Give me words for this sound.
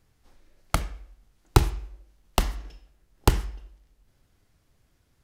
Punching Bag Sound Effects
Punching a punching bag.
Recorded with Zoom H2. Edited with Audacity.
boxing, punch, punching-bag, knuckles, hitting, knuckle, zoom, punch-bag, punching, h2, meet-a-fist, fist, zoom-h2, bag, strike, striking, hit